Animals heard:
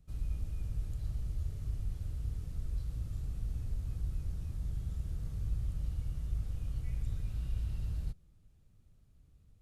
Red-winged Blackbird, Tufted Titmouse